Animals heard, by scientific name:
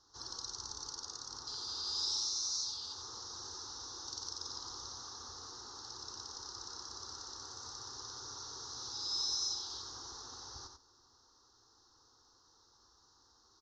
Magicicada cassini